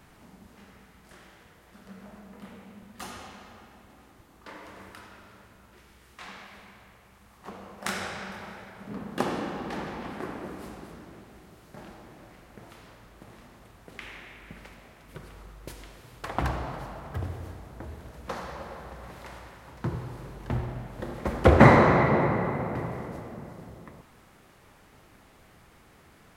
Church entering and leaving
A man enters through a old wooden door and walks to a bench where he opens a book. He the walks closer to the microphone to another bench and sits down and opens a book. A woman enters more quietly and sits down on a bench. They both leave.
Recorded in the church of Contra in Ticino (Tessin), Switzerland.